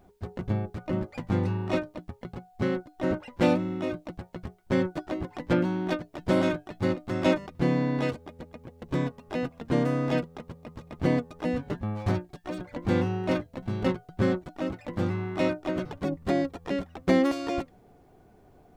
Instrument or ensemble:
acoustic guitar